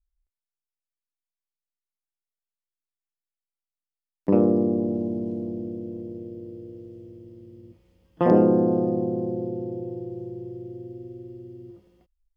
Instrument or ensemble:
electric guitar